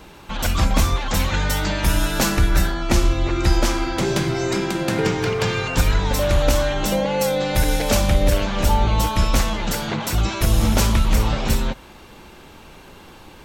Easy Flow Rockaloop 84BPM
A short clip from one of my Original Compositions.
Equipment used: Audacity, Yamaha Synthesizer, Zoom R8 Portable Studio, Hydrogen and my gronked up brain.
BPM, Electro, Country, Music, EDM, House, Audio, Clips, Jam, 85, Blues, Beats, Rap, Keyboards, Traxis, Original, Rock, Dubstep